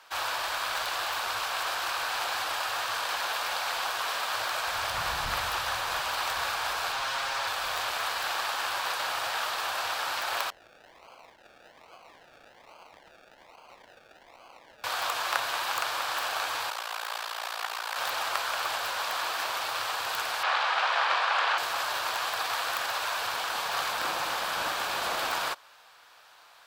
Rainstorm and Thunder
Recorded using my Droid Turbo in the windowsill and has surprisingly good sound quality. Thunder is consistent and perfect for ambience.
raining, ambient, window, thunder, thunderstorm, nature, ambience, wind, field-recording, inside, weather, night, shower, thunder-storm